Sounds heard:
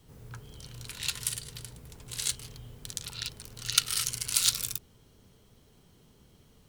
rattle